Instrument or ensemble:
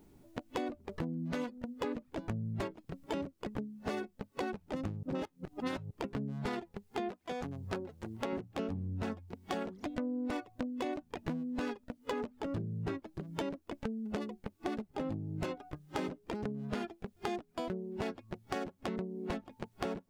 acoustic guitar